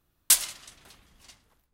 Throwing a wooden skirt on floor
I threw a wooden floor skirt on the floor.
Thought I'd share that with you...